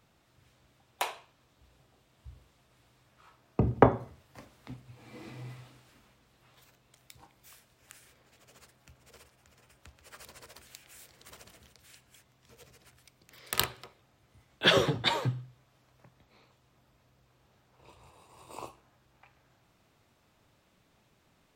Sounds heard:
cutlery dishes, footsteps, light switch